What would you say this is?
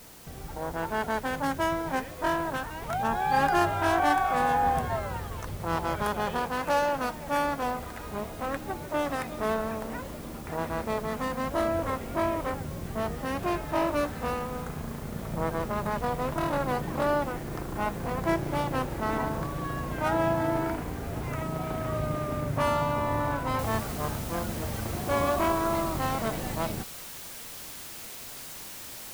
Trombón Homenaje Gabriel Garcia Marquez I
A lot of people singing in the funeral of Gabriel Garcia Marquez, Colombian Writer
Ambiental, colombian, Funeral, Gabriel, Garcia, Marquez, Music, Musician, Party, Street-music, Trombon, Trumpet, Writer